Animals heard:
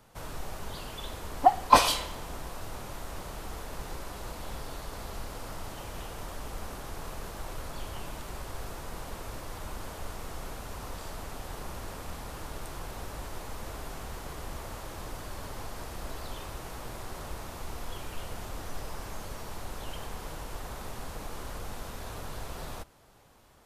Brown Creeper, Ovenbird, Red-eyed Vireo